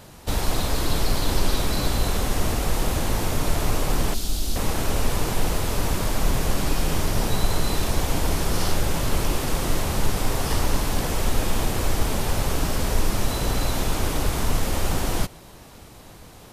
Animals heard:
Black-throated Green Warbler, Ovenbird